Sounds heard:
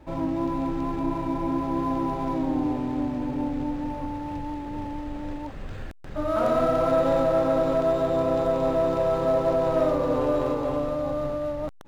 singing, human voice